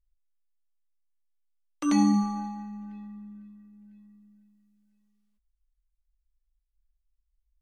notification 3 (bad)
game sound for a negative action
bad, game, notification, ping